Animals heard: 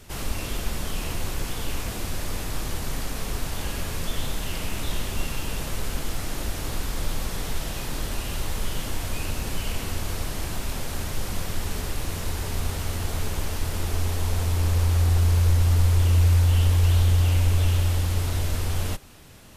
Scarlet Tanager